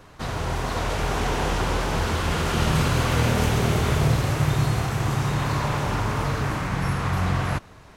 Thailand traffic medium busy cu town street with occasional bg voices slight echo